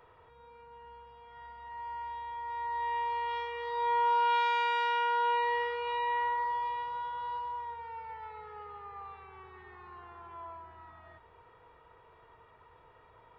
Siren in distance 01
Warning siren from a distance, traffic and wild life in background.